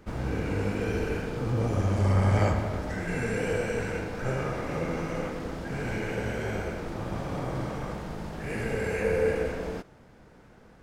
Killer Breathing 2
Breathing, Creepy, Horror